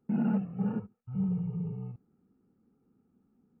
Crylophosaurus Growl
Again for terra lacerta.
Made with audicity by amplyfying sound, then useing base boost, after that I changed the pitched low.
Sound Made by useing my voice then modifying it.
Creepy, Crylophosaurus, Games, Horror, Scary